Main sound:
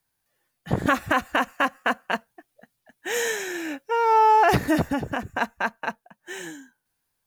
laughter